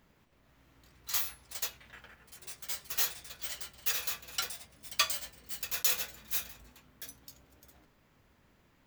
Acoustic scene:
kitchen